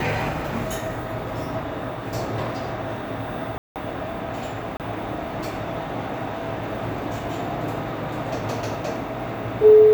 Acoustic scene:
elevator